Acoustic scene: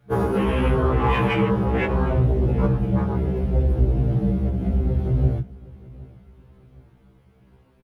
subway